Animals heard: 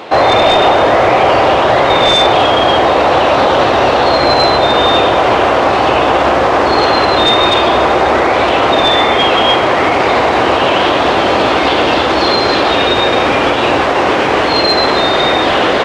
Black-capped Chickadee